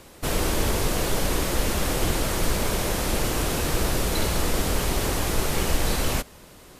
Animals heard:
Black-headed Grosbeak